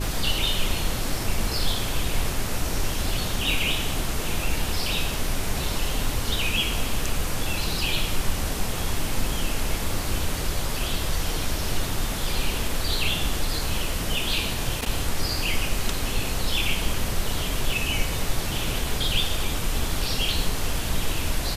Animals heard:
Red-eyed Vireo